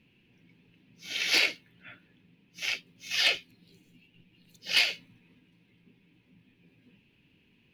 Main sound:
sniff